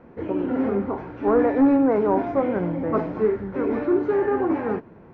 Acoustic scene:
restaurant